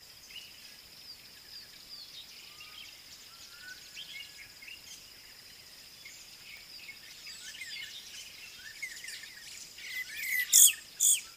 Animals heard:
African Bare-eyed Thrush, D'Arnaud's Barbet